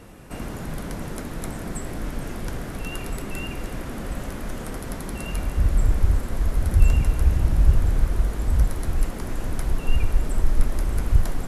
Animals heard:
Tufted Titmouse